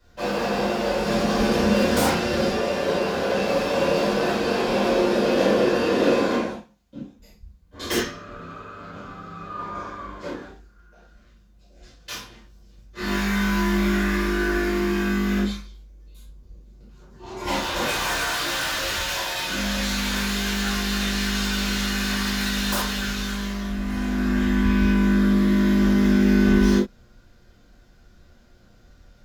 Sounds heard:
coffee machine, footsteps, light switch, toilet flushing